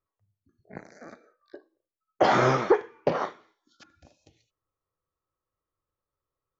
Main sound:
cough